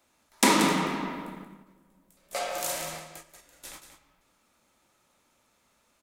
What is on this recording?
A plastic object thrown on a stone floor and rolling around in an empty basement. Recorded in stereo with RODE NT4 + ZOOM H4.